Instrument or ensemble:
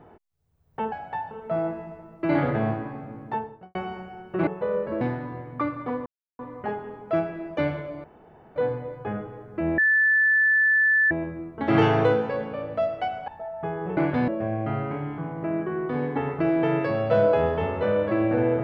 solo piano